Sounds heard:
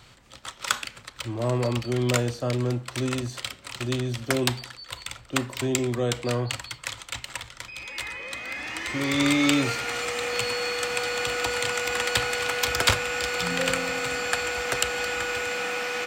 keyboard typing, vacuum cleaner